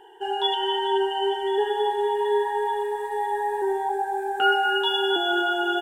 1.This sample is part of the "Padrones" sample pack. 2 minutes of pure ambient droning soundscape. Nice ambient melodies.